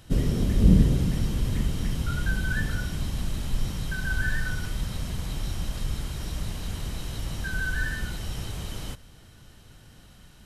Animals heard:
Long-tailed Manakin